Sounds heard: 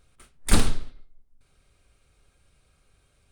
slam, door, domestic sounds and home sounds